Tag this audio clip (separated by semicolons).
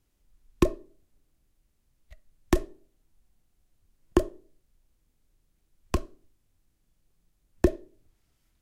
cardboard; effect